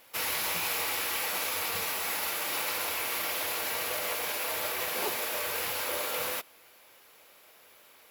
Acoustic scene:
restroom